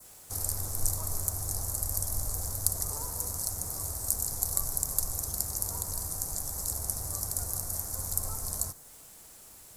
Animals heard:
Canada Goose